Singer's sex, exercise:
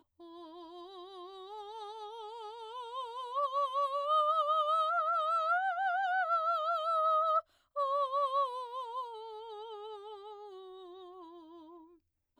female, scales